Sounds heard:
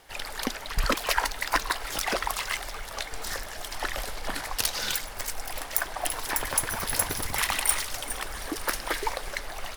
stream, water